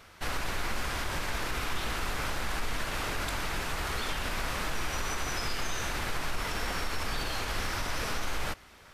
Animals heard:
Black-throated Blue Warbler, Black-throated Green Warbler, Red-eyed Vireo